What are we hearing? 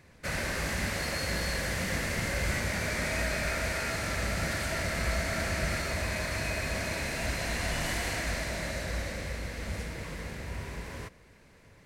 Typhoon no.10 strong eerie wind Typhoon Mangkhut
Stereo recording of the eerie strong wind under Typhoon no.10 of Typhoon Mangkhut. When they wind passed through the gap of my windows, it produced some high pitch eerie sound. The recording date is 16 Sep 2018. Recorded in Hong Kong. Recorded on iPhone SE with Zoom iQ5 and HandyRec.
10, eerie, field-recording, Hong-Kong-Sound, Strong-Wind, Typhoon-Mangkhut, Typhoon-no